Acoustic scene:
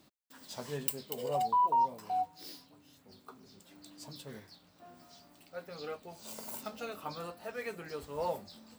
restaurant